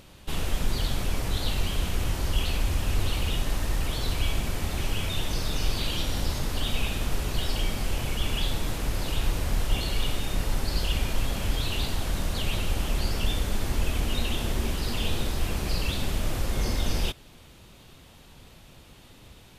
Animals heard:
Indigo Bunting, Red-eyed Vireo